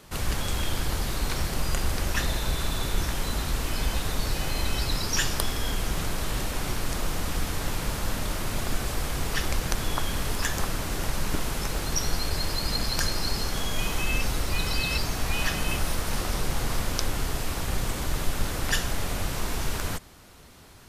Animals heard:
Blue Jay, Magnolia Warbler, Red Squirrel, Red-breasted Nuthatch, Winter Wren, Yellow-rumped Warbler